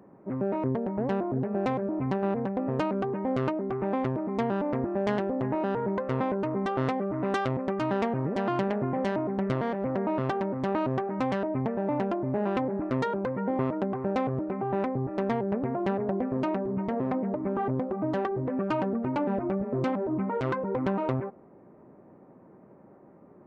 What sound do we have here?
Semi-generative analog synth sequence (with delay) in random keys.
One of a set (a - h)
Matriarch self-patched & sequenced by Noodlebox
minimal post-processing in Live
trance, 132bpm, melody, stereo, loop, sequence, modular, psychedelic, synthesizer, arp, synth, electronic, techno